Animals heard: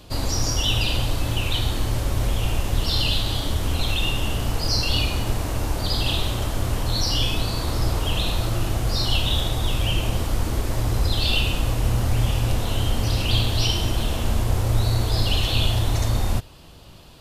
Eastern Phoebe, Red-eyed Vireo, Scarlet Tanager